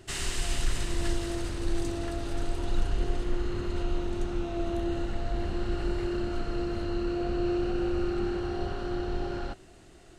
Metal scraps being piled on the docks of the Seville harbor. Shure WL183 capsules, Fel preamp, Olympus LS10 recorder. Recorded in the port of Seville during the filming of the documentary 'El caracol y el laberinto' (The Snail and the labyrinth), directed by Wilson Osorio for Minimal Films. Thanks are due to the port authority for permission to access the site to record, and in particular to the friendly crane operator